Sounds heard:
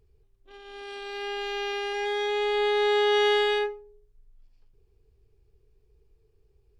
bowed string instrument, musical instrument, music